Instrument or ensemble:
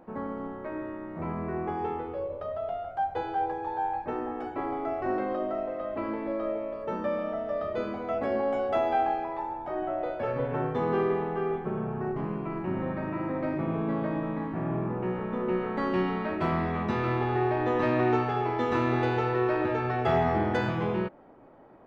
solo piano